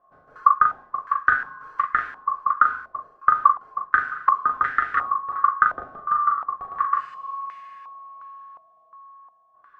bpm 90 rock drum fill